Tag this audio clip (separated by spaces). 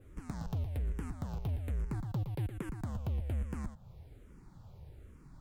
distorted happy-hardcore loop synth